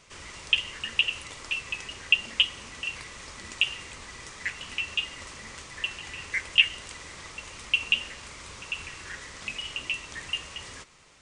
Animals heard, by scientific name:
Boana bischoffi, Sphaenorhynchus surdus